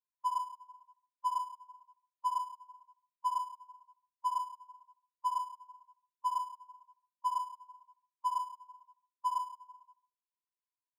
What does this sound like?
Radar, Something Detected, 30 Sec
Radar, Something Detected...
If you enjoyed the sound, please STAR, COMMENT, SPREAD THE WORD!🗣 It really helps!
detected, presence